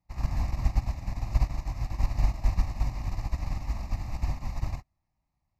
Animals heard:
Red-bellied Woodpecker